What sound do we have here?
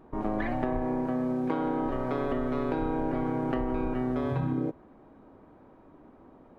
GaragePhaseShifter Guitar1
My fender telecaster going through a home-made 8-stage phase shifter. Very messy circuit, but i like the dirty noisy sound.
analog, dirty, phaser